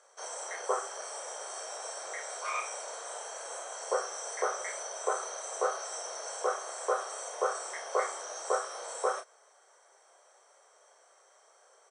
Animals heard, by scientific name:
Boana albomarginata, Boana faber, Dendropsophus elegans